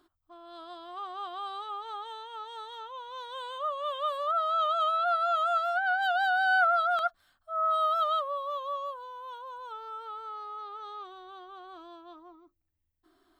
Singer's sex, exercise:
female, scales